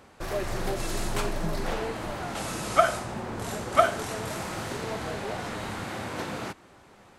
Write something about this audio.
Auto Shop Soundscape
soundscape of an auto shop